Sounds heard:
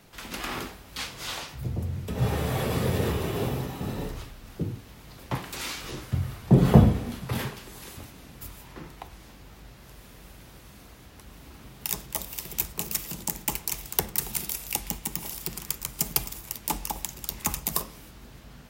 footsteps, keyboard typing